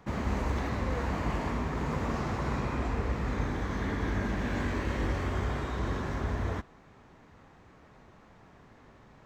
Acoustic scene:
street